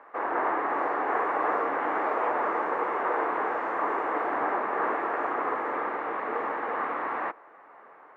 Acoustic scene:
subway